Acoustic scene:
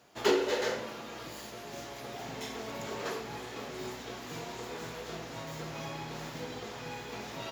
cafe